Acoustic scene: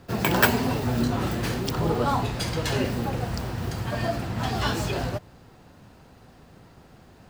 restaurant